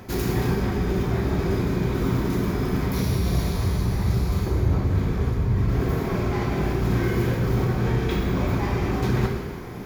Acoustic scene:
subway